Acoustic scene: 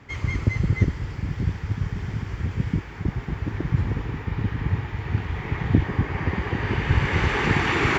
street